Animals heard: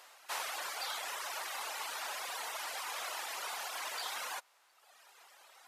Yellow-bellied Flycatcher